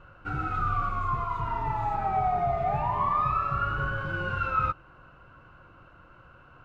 Moderate sized city street, ambient with fire truck. Had to take the level way down because it went right by me. Sorry I took it too low for a moment.